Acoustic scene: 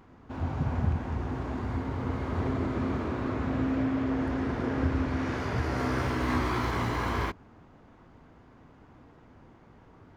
street